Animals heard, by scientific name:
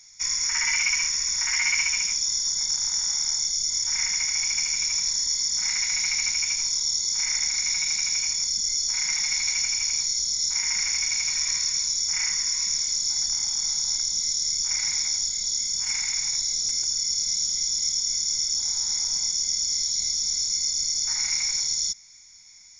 Boana albopunctata